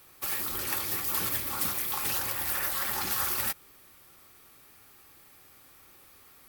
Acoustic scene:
kitchen